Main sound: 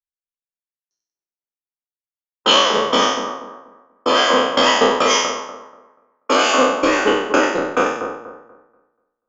cough